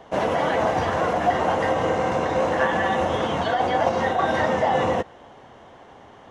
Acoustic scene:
subway